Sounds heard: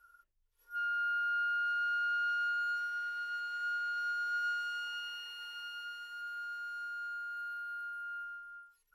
wind instrument and woodwind instrument, musical instrument, music